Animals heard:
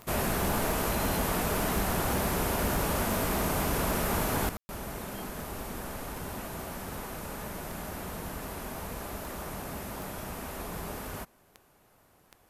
White-crowned Sparrow